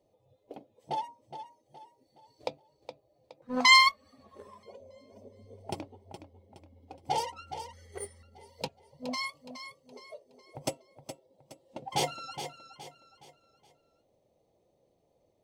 light screech
The sound of a mailbox making a screeching noise